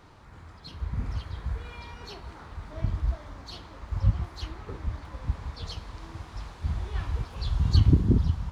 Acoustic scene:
park